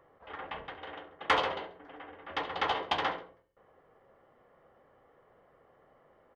Recording of me rattling an old metal filing cabinet door.